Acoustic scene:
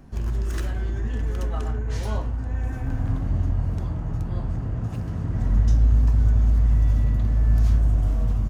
bus